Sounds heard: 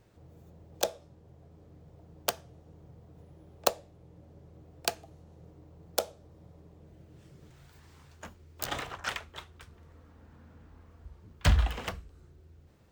light switch, window open close